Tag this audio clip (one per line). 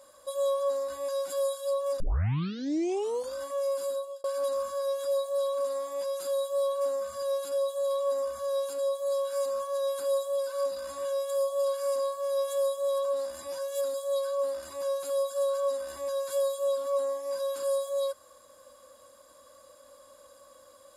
clean
drone
glass
hard
instrument
loop
melodic
noisy
note
pressed
pressure
sustained
texture
tone
tuned
water
wine-glass